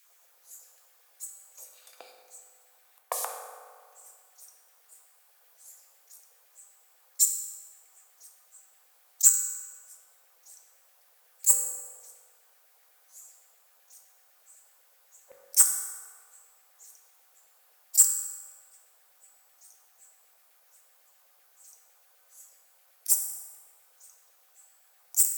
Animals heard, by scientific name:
Eupholidoptera garganica